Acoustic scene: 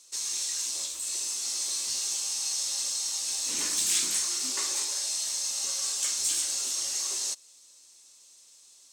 restroom